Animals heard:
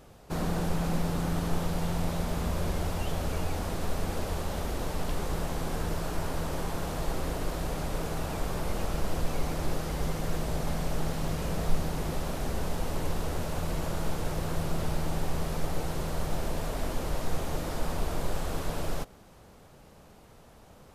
Pine Warbler